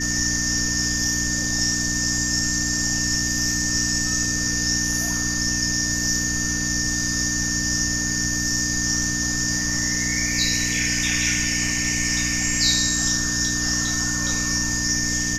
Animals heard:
Black-faced Antthrush, Hauxwell's Thrush, Plumbeous Antbird